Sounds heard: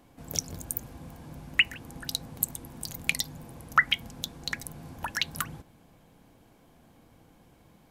drip, trickle and dribble, liquid, pour